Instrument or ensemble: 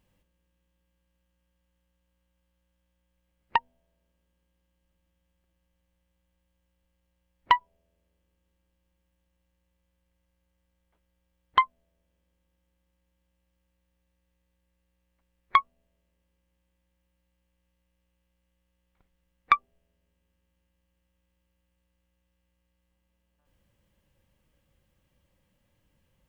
electric guitar